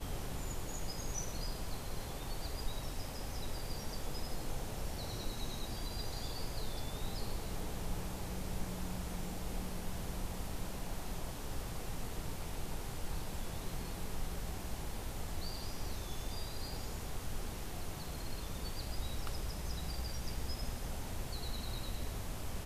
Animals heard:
Black-throated Green Warbler, Brown Creeper, Eastern Wood pewee, Winter Wren